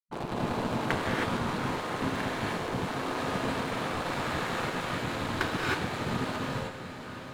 train leaving varde
At the trainstation in Varde, Denmark. Waiting for the train to departure. The train is a CORADIA LINT 41 which has been driving since 2000 in jutland, Denmark.
Recorded with a Sony HI-MD walkman MZ-NH1 minidisc recorder and a pair of binaural microphones. Edited in Audacity 1.3.9.
denmark, trainstation, varde, train